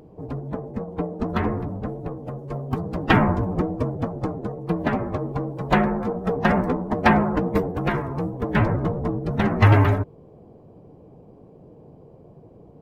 ZZ11DRUM
Hi all, I'm here again. Being retired I have more to do than ever beflore. What you here is one of my miniaturized drums. Don't Believe this drum is only 400x35 millimeters? See that. My smallest drum is only one 1/10 of the one u download now. I had to invent all of my instrumentw, because I have to as I share my bedroom with so much stuff. Enjoy,